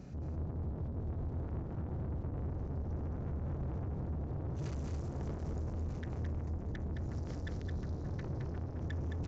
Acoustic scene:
car